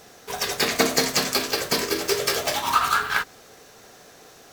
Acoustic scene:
restroom